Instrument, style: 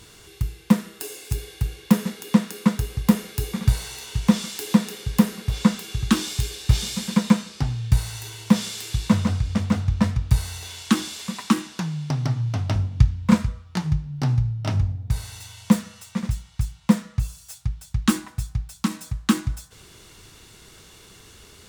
drum kit, rock